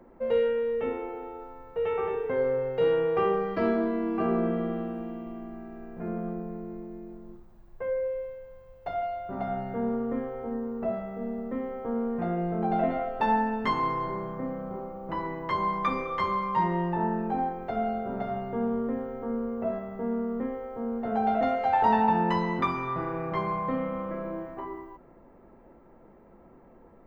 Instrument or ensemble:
solo piano